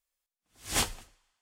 VS Short Whoosh 7
Short Transition Whoosh. Made in Ableton Live 10, sampler with doppler effect.
effect, fast, foley, fx, game, sfx, short, sound, swish, swoosh, transition, video, whoosh, woosh